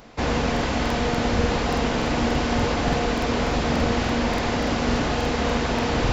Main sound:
fan